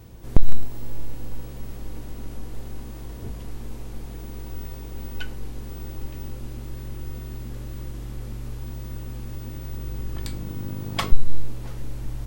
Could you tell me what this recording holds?
TV - Turned on and off
Television turned on and off
Turned, TV, off